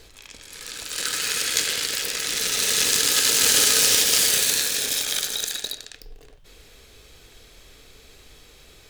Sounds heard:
rattle (instrument), percussion, musical instrument, music